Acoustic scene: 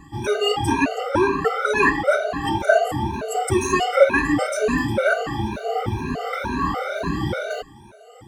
subway station